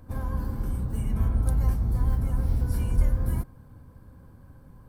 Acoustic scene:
car